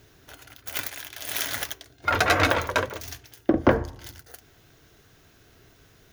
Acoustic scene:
kitchen